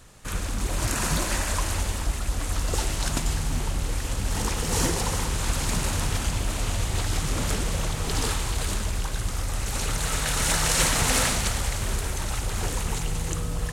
Waves med sloshy bell harbour sound low tide Saint John 190924
Light waves, bell and kind of humming from a bouy maybe a mile out, harbour. Stereo spaced EM172s.
bell, waves, harbour